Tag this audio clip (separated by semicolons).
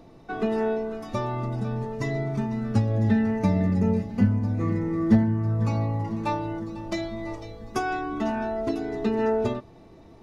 Schumann; Classical; Guitar